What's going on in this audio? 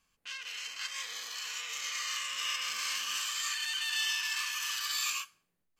Fork scraping metal 1
Fork scraping metal sound, like nails scraping sound